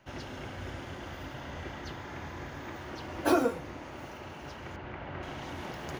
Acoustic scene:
street